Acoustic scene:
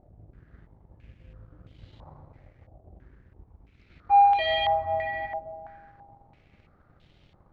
elevator